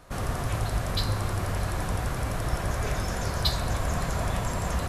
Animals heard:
Red-winged Blackbird